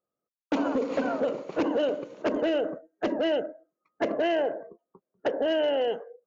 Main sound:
cough